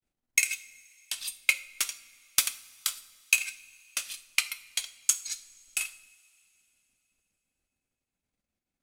Sound Design Sword Clanging edited
Recorded myself and my roommate sparring with daggers, all of our sounds are removed and it is only the clashing of the weapons. Enjoy.